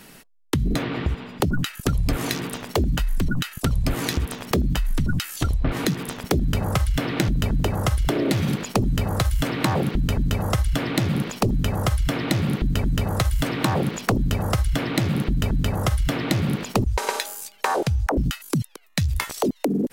Glitch Drums Experimental
Experimental, Glitch, Drums